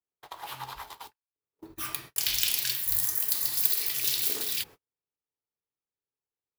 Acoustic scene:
restroom